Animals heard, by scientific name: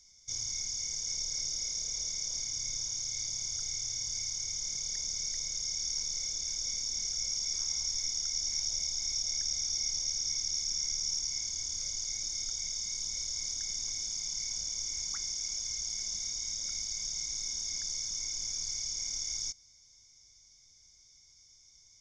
Boana albopunctata